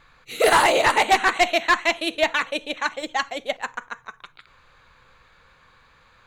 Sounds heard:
laughter, human voice